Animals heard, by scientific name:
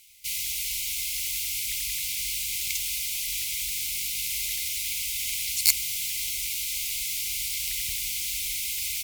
Poecilimon jonicus